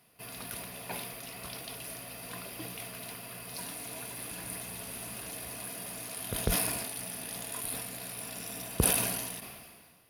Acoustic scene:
restroom